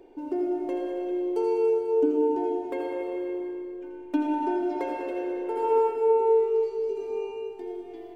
Spring Sleet song by James Marlowe
A sad slow song played on a ukulele
Free, Music, Royalty